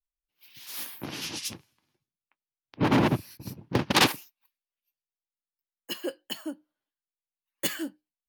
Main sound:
cough